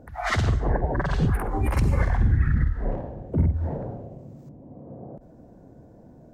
Alien Robot Cries
This sound was originally made from kicks put into a pattern and then sent through an extreme amount of effects chains, one of them being sent through a Sherman Filterbank 2.
cyborg, machines, artificial, robot, robots, robotic, machine, space, computer, mechanical, galaxy, spaceship, droid, sci-fi, aliens, bionic, android, electronic, alien